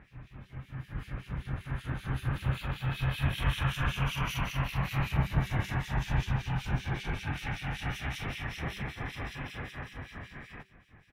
snowmobiles pull away far